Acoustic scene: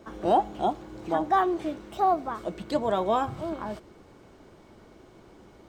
crowded indoor